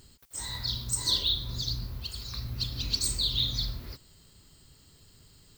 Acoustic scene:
park